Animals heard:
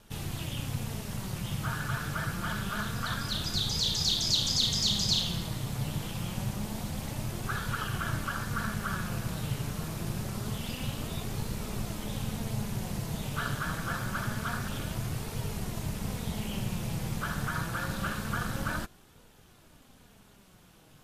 American Crow, Hermit Thrush, Ovenbird, Red-eyed Vireo